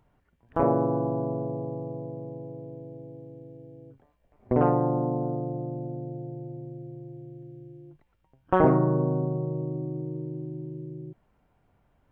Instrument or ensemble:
electric guitar